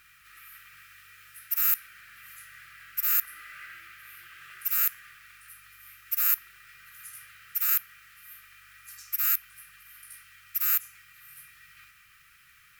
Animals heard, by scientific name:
Ephippiger diurnus